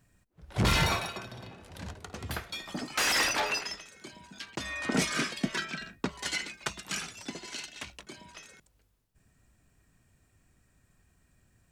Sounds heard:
shatter, glass